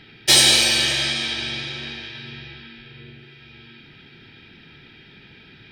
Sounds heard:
crash cymbal, cymbal, percussion, musical instrument, music